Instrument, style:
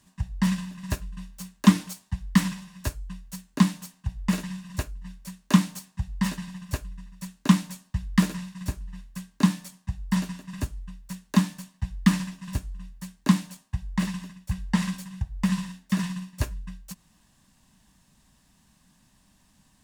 drum kit, neworleans